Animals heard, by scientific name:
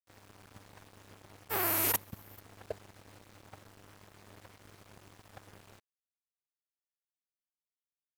Poecilimon sanctipauli